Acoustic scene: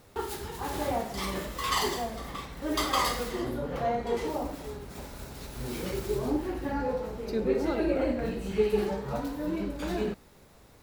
restaurant